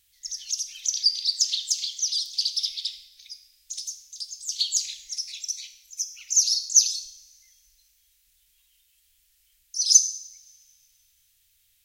Västäräkki, laulu, kevät / A white wagtail singing, twittering in the spring on a rock
Västäräkki laulaa, visertää kivellä.
Paikka/Place: Suomi / Finland / Lohja, Retlahti
Aika/Date: 26.04.2000
Birdsong, Birds, Twitter, Bird, Yleisradio, Nature, Linnunlaulu, Soundfx, Lintu, Field-Recording, Finnish-Broadcasting-Company, Yle, Viserrys, Suomi, Spring, Wagtail, Linnut, Tehosteet, Luonto, Finland